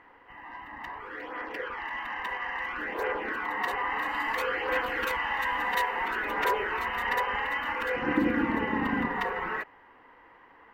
ContinuumGeneration3 Flying
telephone-game, triplet-rhythms, remix, continuum-1, processed-sound, resonance, swirling